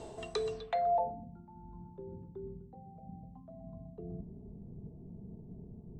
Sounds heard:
phone ringing